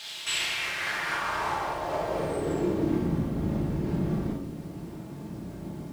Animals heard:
Golden-crowned Kinglet